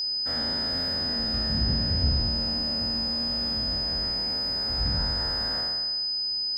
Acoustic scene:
street